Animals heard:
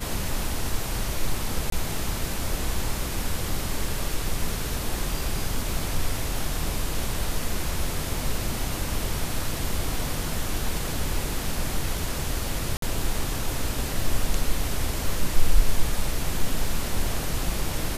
Black-throated Green Warbler